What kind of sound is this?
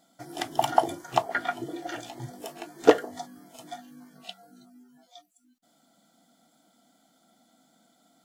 Brewing coffee at home. Recorded with a Zoom H5.